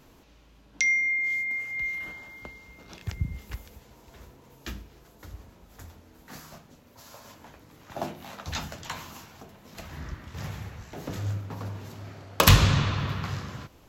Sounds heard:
door open close, footsteps, phone ringing